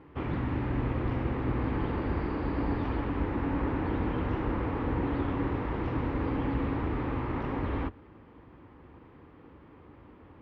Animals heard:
Blackburnian Warbler, Pine Warbler, Red-eyed Vireo, Unknown Mammal